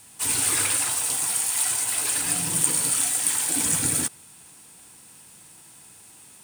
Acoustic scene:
kitchen